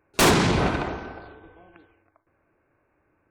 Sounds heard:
explosion